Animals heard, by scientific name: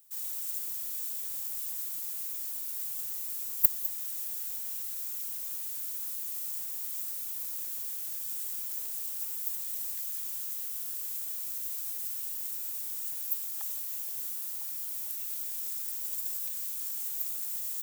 Poecilimon affinis